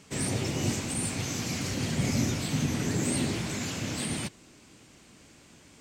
VELESAJAM PTICE NA DRVETU DVORISTE PAV16 GRMI SEVA
Zagreb fair, open space (yard), trees between buildings. Many birds sing at the trees then fly away. Some thunders and distant rumble. Wind. Trees and leaves rustling. Recorded with tascam dr-05.
fly, small, ambiance, birds, fair, open, 3am, dawn, ambience, space, soundscape, many, zagreb, atmosphere, away, field-recording, atmos